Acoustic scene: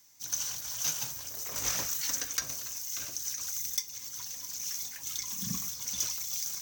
kitchen